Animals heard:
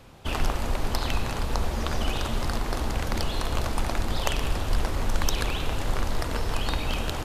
Red-eyed Vireo